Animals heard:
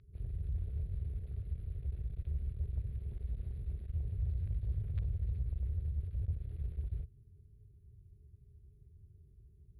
Black-and-white Warbler, Black-throated Blue Warbler, Ovenbird, Red-eyed Vireo